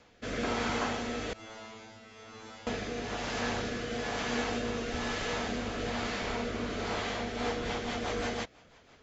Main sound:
fan